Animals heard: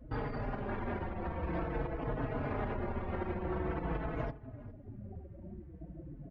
Black-capped Chickadee, Black-throated Green Warbler